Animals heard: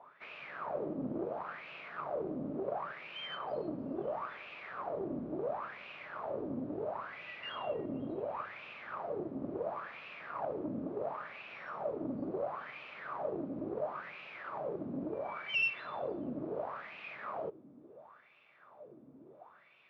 Hermit Thrush